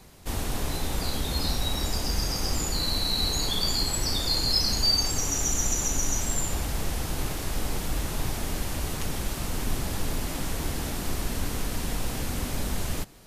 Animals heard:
Winter Wren